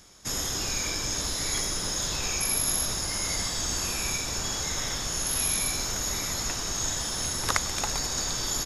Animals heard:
Hauxwell's Thrush